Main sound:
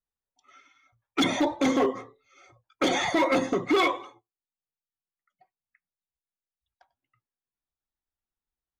cough